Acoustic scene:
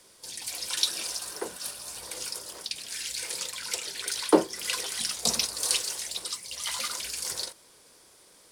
kitchen